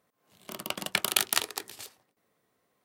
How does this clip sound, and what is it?
frotar papel con dedos
fingers, paper